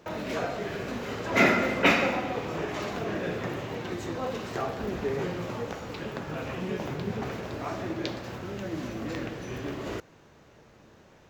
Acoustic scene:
crowded indoor